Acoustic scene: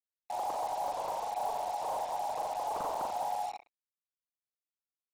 car